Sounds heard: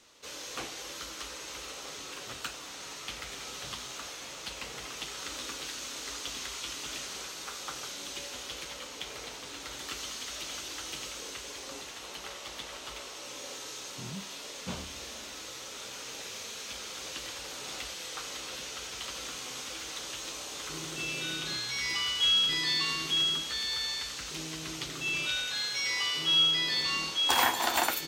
keyboard typing, keychain, phone ringing, vacuum cleaner